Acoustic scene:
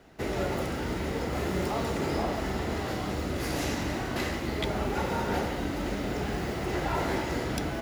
crowded indoor